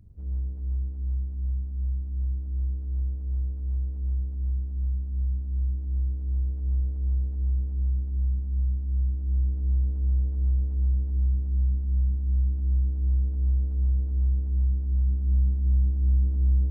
Live Sub bass riser
A basspulse rising and getting louder and heavier. Watch those subs! Cranked the drive gradually.
loud, sub